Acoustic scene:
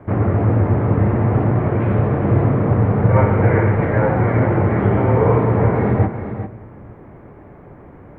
subway station